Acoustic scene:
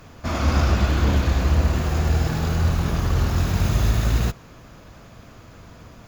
street